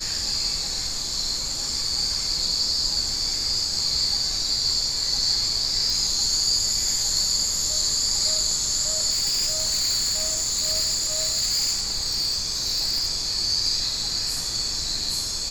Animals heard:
Tawny-bellied Screech-Owl